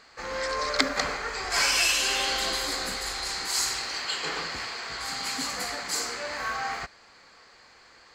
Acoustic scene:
cafe